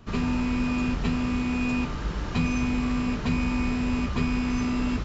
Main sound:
slide rail